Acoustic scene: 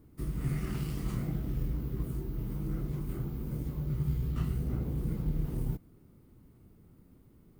elevator